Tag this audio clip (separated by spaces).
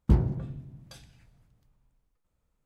container firm impact low Metal rumbly